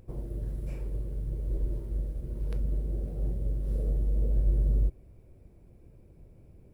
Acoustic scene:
elevator